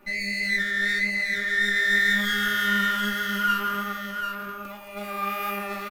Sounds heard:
singing, human voice